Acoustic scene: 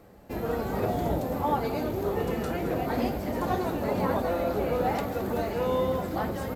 crowded indoor